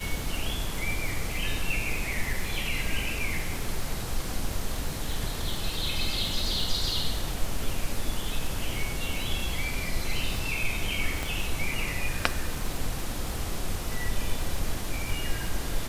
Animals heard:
Ovenbird, Rose-breasted Grosbeak, Wood Thrush